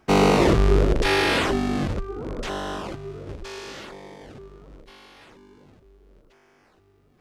Glitch Pulse 125
A glitchy buzz synth